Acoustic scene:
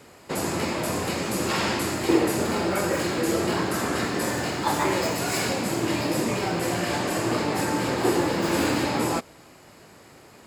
restaurant